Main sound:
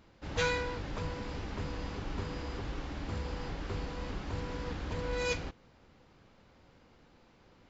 slide rail